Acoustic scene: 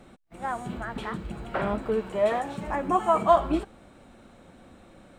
restaurant